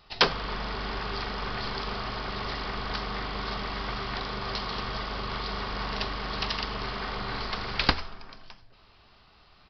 Proyector16mm-1
Uzi's 16mm film projector playing , turn in , turn off
16, environmental-sounds-research, movie